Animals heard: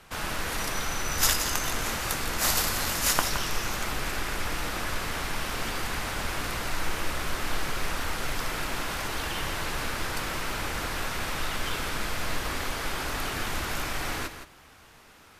Black-throated Green Warbler, Red-eyed Vireo